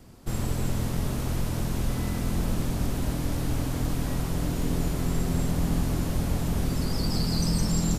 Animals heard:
Golden-crowned Kinglet, Yellow-rumped Warbler